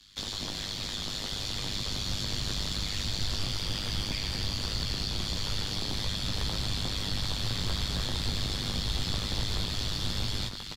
I turned on the gas stove and recorded the flames as they flickered.
fire, gas, stove